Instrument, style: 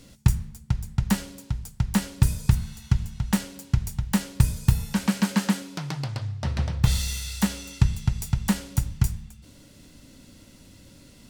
drum kit, hiphop